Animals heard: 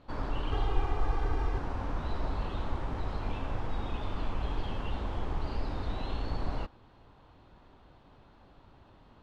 Black-capped Chickadee, Eastern Phoebe, Eastern Wood pewee, Red-eyed Vireo